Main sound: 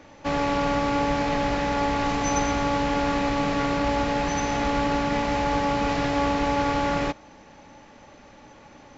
fan